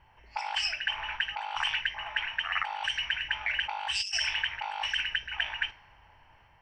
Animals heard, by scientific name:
Dendropsophus minutus, Leptodactylus podicipinus, Physalaemus cuvieri, Scinax fuscovarius